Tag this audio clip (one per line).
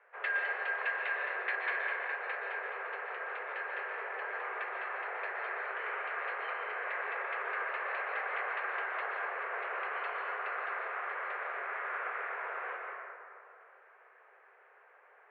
ambience
flagpole